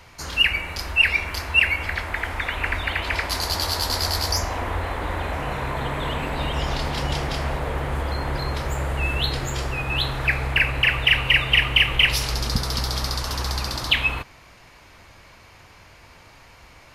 Binaural Nightingale
Nightingale singing recorded in western Finland. Distant traffic and other birds on the background. Gear: Sharp Minidisc, Soundman OKM binaural microphones.